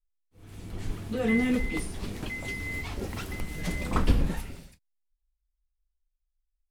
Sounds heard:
subway and metro and underground, rail transport, vehicle